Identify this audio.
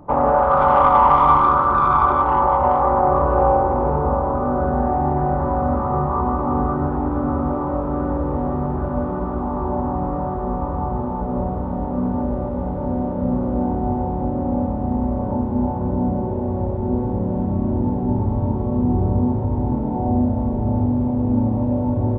Paul's Extreme Sound Stretch
๐Ÿ…ต๐Ÿ† ๐Ÿ…ด๐Ÿ…ด๐Ÿ†‚๐Ÿ…พ๐Ÿ†„๐Ÿ…ฝ๐Ÿ…ณ.๐Ÿ…พ๐Ÿ† ๐Ÿ…ถ